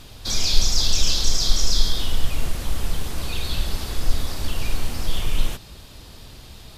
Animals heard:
Black-throated Green Warbler, Ovenbird, Red-eyed Vireo, Scarlet Tanager